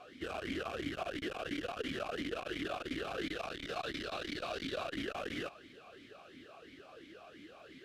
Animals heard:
Ovenbird